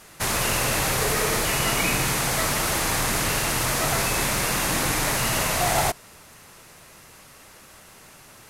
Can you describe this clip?
Recorded in the Jungle building at the Sedgwick County Zoo. This is at a different location in the building from the first recording. Birds include: Peruvian Thick-knee, Violet Turaco, Black Crake, White-bellied Go-away-bird, Collared Finchbill, Purple-throated Fruitcrow, Pheasant Pigeon, Scissor-billed Starling, Common Bulbul and Oriole Warbler. The waterfall is less noticeable in this recording. Recorded with an Edirol R-09HR.
waterfall, morning, birds, field-recording